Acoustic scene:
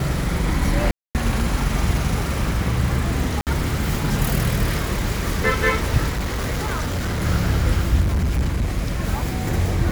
residential area